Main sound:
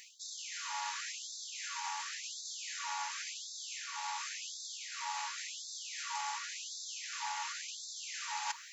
fan